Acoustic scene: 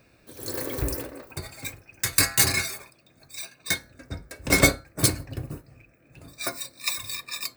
kitchen